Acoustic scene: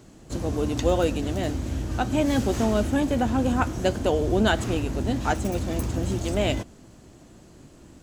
crowded indoor